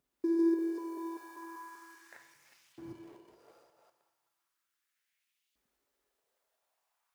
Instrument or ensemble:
mbira dzavadzimu nyamaropa